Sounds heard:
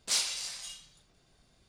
shatter, glass